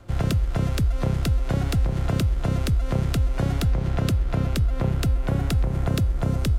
Hard style of looped sound for any arcade atmosphere; best fit in space invader, laser attack enjoy!
rhythmic, electro, arcade, beat, Laser, invader, space, game, loop, interesting, music, drum